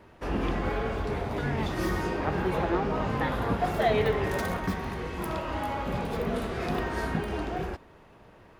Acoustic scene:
crowded indoor